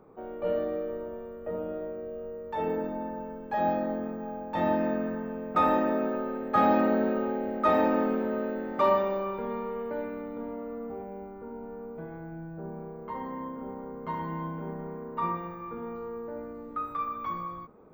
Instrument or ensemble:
solo piano